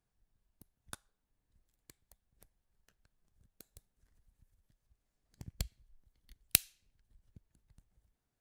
Weapons handling
Differents weapon manipulation created with various metal objets.
MANIPULATION, METAL, WEAPON